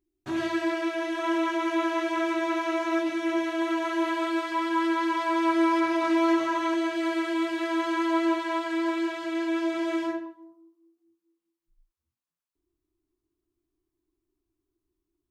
One-shot from Versilian Studios Chamber Orchestra 2: Community Edition sampling project.
Instrument family: Strings
Instrument: Cello Section
Articulation: vibrato sustain
Note: E4
Midi note: 64
Midi velocity (center): 95
Microphone: 2x Rode NT1-A spaced pair, 1 Royer R-101.
Performer: Cristobal Cruz-Garcia, Addy Harris, Parker Ousley
cello, cello-section, e4, midi-note-64, midi-velocity-95, multisample, single-note, strings, vibrato-sustain, vsco-2